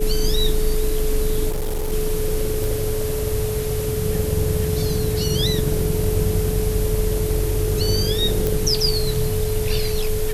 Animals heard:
Eurasian Skylark, Hawaii Amakihi